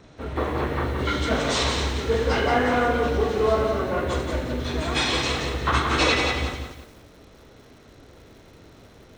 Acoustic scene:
restaurant